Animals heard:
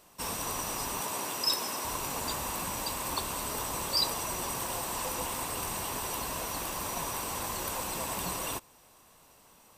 Cinnamon-chested Bee-eater